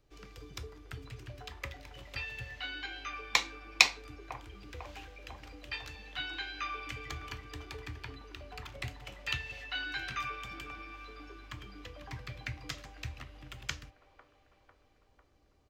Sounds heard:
keyboard typing, light switch, phone ringing